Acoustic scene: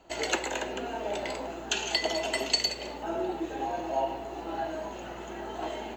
cafe